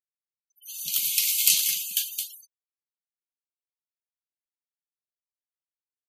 Opening a shower curtain.